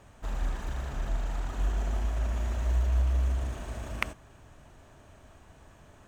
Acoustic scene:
street